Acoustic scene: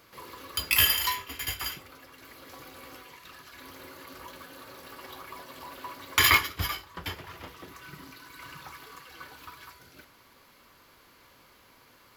kitchen